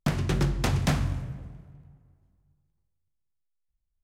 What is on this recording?
african loop004 bpm130 b
percussion, loop, african